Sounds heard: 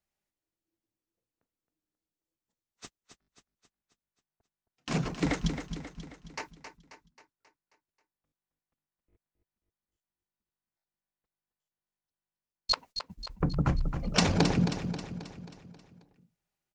window open close